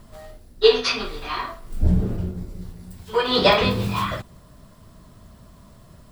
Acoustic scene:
elevator